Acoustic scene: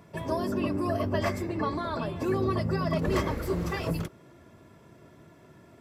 car